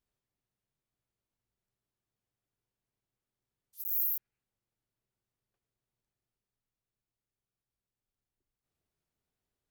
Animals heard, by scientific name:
Eupholidoptera forcipata